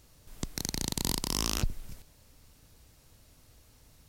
Peeling packing tape